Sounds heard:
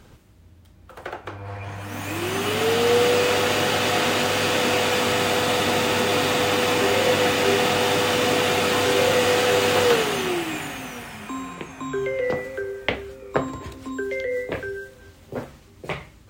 footsteps, phone ringing, vacuum cleaner